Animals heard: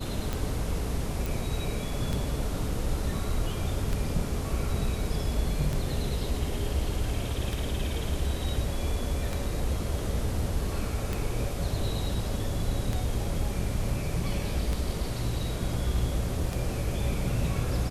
Black-capped Chickadee, Eastern Towhee, unidentified bird